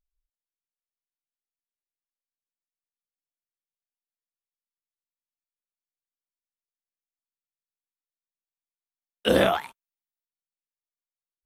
Solo Zombie 9
Single groaning zombie. Syncs at 08.24.14.
dead-season, groan, horror, solo, undead, voice